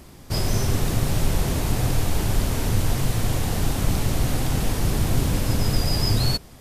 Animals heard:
Black-throated Green Warbler